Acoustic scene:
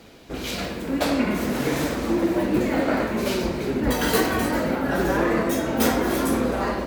cafe